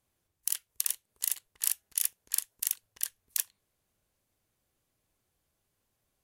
Spinning revolver cylinder 5
Spinning through the chambers of a revolver. recorded with a Roland R-05